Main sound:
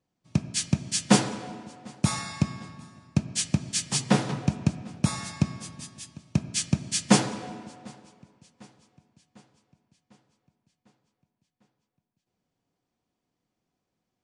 drums